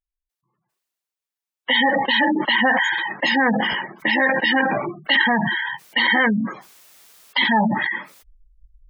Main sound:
cough